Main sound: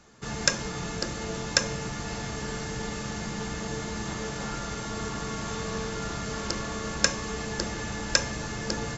valve